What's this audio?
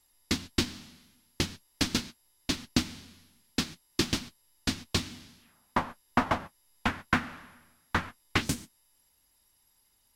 snare line done with a mam adx-1. played by a midisequence by a mam sq-16.